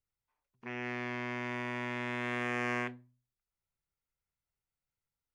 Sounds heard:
wind instrument and woodwind instrument, musical instrument, music